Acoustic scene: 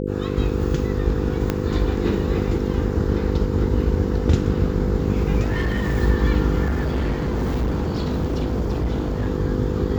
residential area